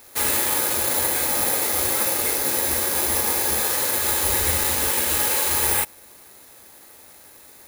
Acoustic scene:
restroom